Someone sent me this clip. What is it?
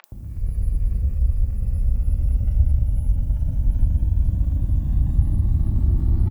the laser/machine break/destroy/power off/power down/shut down effect